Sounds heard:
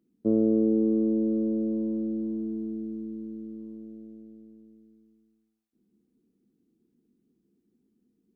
bass guitar, guitar, plucked string instrument, musical instrument, music